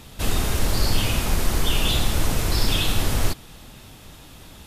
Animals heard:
Red-eyed Vireo